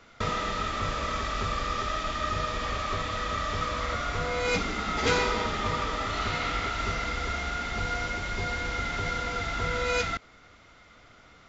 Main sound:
slide rail